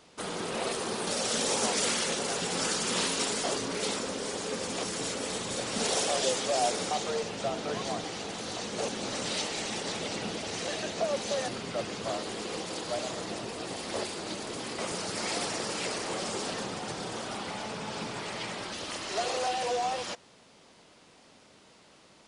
san bruno fire2010 mono
A recording of a neighborhood fire caused by a gas explosion in San Bruno Ca. USA 2010
California, communication, co-operation, destruction, disaster, emergency, field-recording, fire, fire-men, fire-women, radio, san-Bruno, water